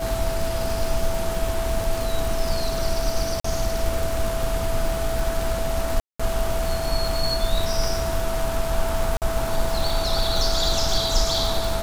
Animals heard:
Black-throated Blue Warbler, Black-throated Green Warbler, Chipping Sparrow, Hooded Warbler, Ovenbird